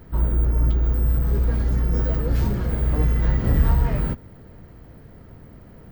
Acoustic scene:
bus